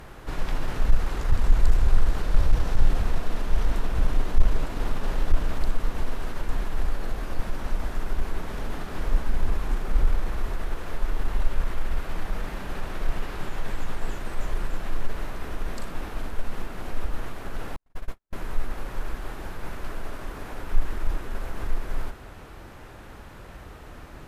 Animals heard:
Blackburnian Warbler